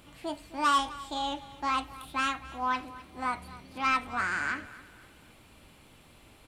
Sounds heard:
speech, human voice